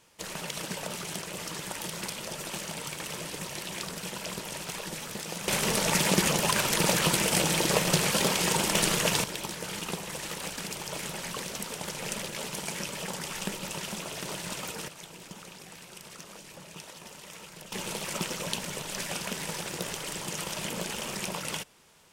Leak in Dam
dam, creek, leak, river, water, stream, drain, outdoor